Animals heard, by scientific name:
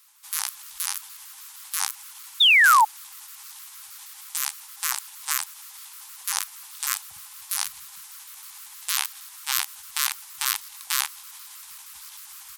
Poecilimon veluchianus